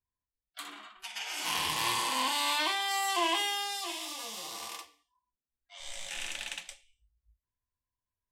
Opening wooded door sound